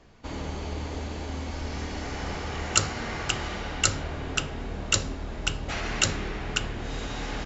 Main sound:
valve